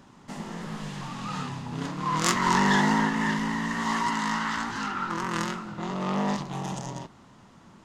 race car subaru screeching tires
car, race, screeching, subaru, tires